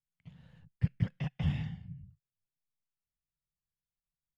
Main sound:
throat clearing